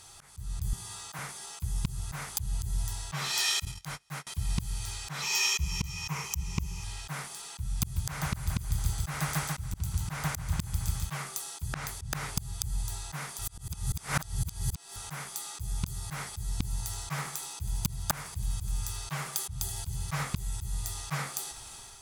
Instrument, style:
drum kit, rock